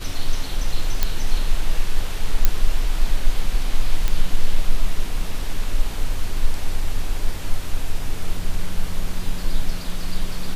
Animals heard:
Ovenbird